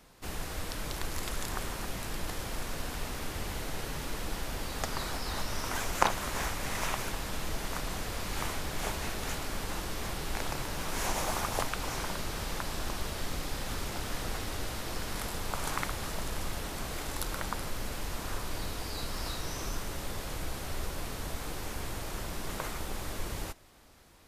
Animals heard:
Black-throated Blue Warbler